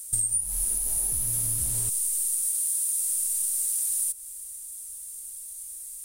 res out 09
In the pack increasing sequence number corresponds to increasing overall feedback gain.